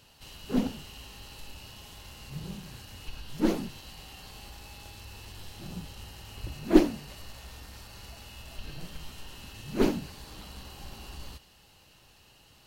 Swooshing noises made by swinging a long wooden dowel. Recorded on a crappy Dell Inspiron 8000 internal mic. Mono, unprocessed.